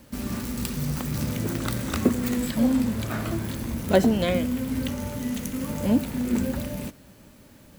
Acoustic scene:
restaurant